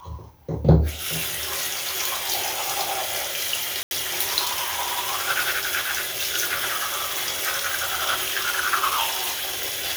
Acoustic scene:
restroom